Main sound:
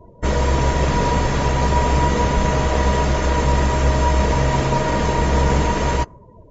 fan